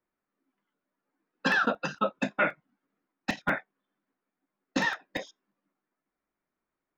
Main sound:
cough